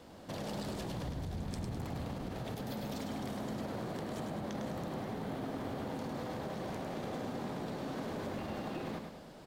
A fairly decent recording -- in my opinion --- of wind blowing through oak tree branches and rattling dead leaves.
Recording made on Saturday April 6th, 2013 using my Zoom H4N recorder.
My microphone, Rode NT2, was mounted inside my homemade parabolic reflector.
Enjoy